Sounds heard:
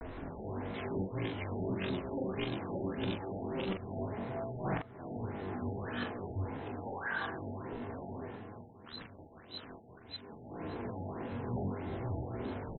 cutlery dishes, keyboard typing